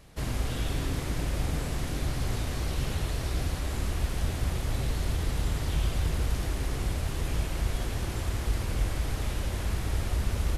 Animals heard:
Red-eyed Vireo